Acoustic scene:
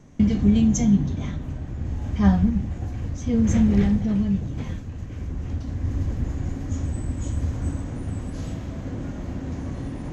bus